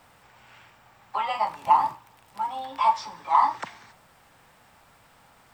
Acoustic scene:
elevator